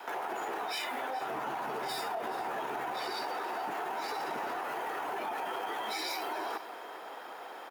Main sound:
sigh